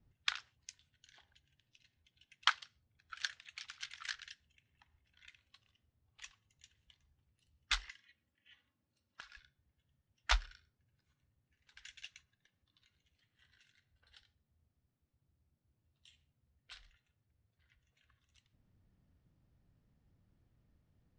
GUNMech M1 GARAND HANDLING MP
Field recording of an M1 Garand being handled, shaken, aimed, and bumped. This sound was recorded at On Target in Kalamazoo, MI.
rifle, handling, grand, firearm, magazine, ping, garand, rustle, caliber, shake, 30, gun, 30caliber, m1garand